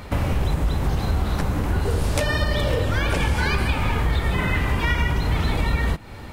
Atmosphere in the square yard between four buildings. Two of them 9 floors high and others 5 floors high. Sounds of children and trees on the wind and city noise and janitor sweeping leaves and creaking swings.
Recorded 2012-10-01 01:05 pm.